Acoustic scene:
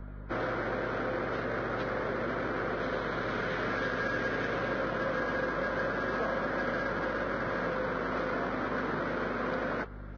subway station